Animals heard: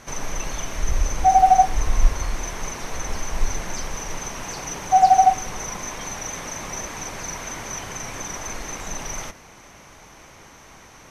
Tropical Boubou